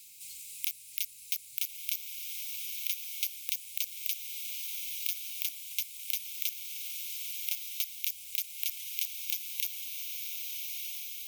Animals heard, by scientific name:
Poecilimon propinquus